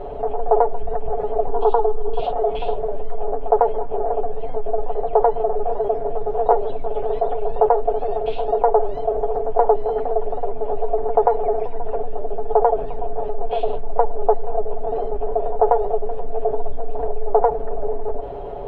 Pond Life
This was recorded at Lake Haridas in Fryers Forest, October 2010 after ten years of drought. Water at last! Listen closely and you can hear the dragon fly wings as they flutter past.
pond, Water, field-recording, australian, nature, insects, lake, birds, dragon-fly, atmos, Australia, frogs